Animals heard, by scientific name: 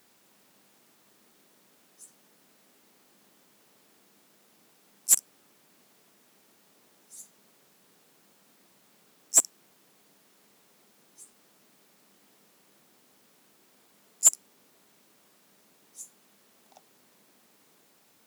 Psorodonotus macedonicus